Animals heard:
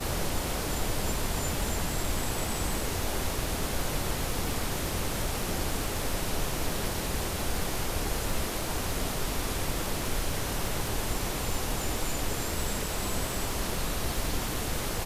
Golden-crowned Kinglet